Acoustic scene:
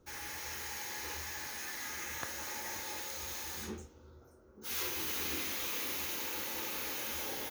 restroom